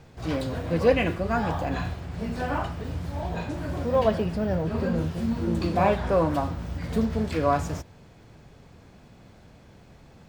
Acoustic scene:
restaurant